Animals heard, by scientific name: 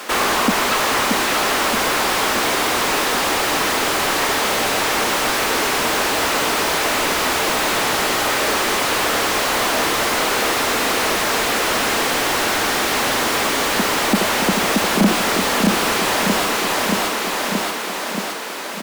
Chorthippus biguttulus